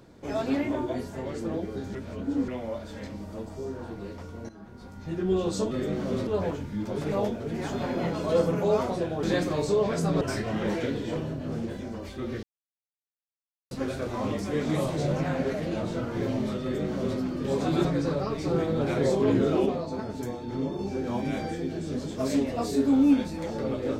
Inside the famous T'Brugs Beertje in Bruges, the sounds of a busy bar